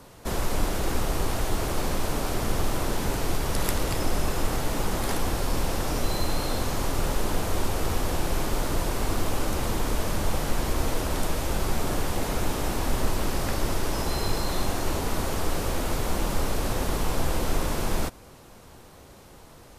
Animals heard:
Black-throated Green Warbler